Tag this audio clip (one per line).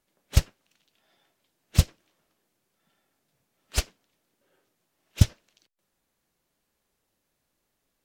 Hard
Slash
Fight
Fighting
Leg
Whoosh
Move
Hit
Fly-by
Punch
Attack
Swing